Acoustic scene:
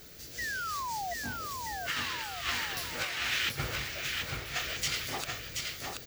restroom